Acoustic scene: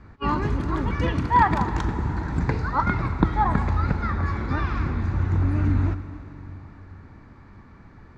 park